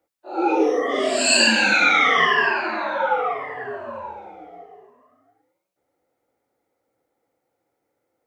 CP Power Down02 light
Powering down your futuristic vehicle... or robot? I dunno. This one has less low freq. than the others.
Down, sci-fi, MOTOR